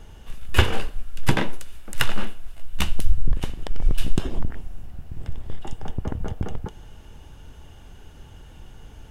up squeaky stairs
walking up squeaky wood stairs in my 100 year old home. Footsteps, creaks, and other soft sounds
squeaky, creepy, staircase, steps, footsteps, stairs, old, haunted